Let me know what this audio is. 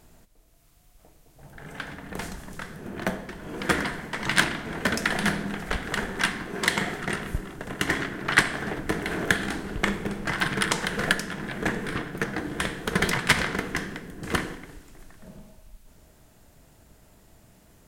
rolling office chair. suitable for looping.